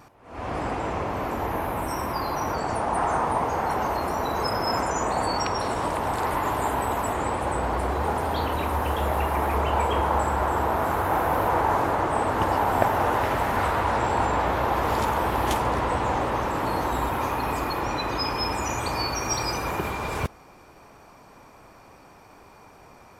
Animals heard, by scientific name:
Atrapsalta fuscata